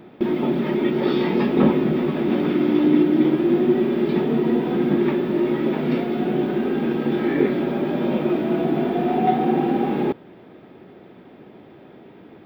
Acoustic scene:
subway